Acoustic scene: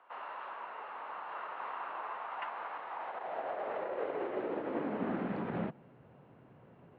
street